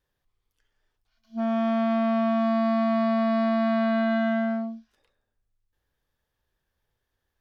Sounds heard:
wind instrument and woodwind instrument, musical instrument, music